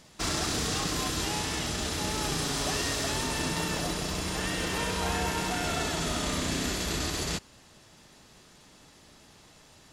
wreck dry
artificial soundscape of the interior of a sinking ocean liner - with screams, alarm bell and crushing metal
shipwreck, impact, sinking, scream, ship, catastrophe, crush, metal, alarm